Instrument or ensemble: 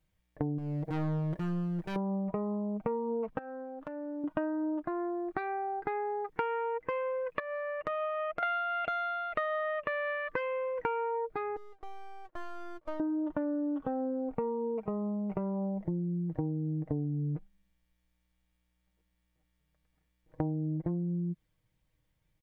electric guitar